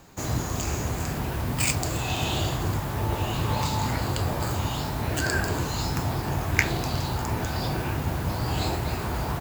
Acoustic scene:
park